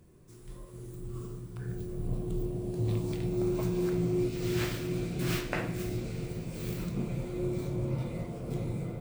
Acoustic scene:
elevator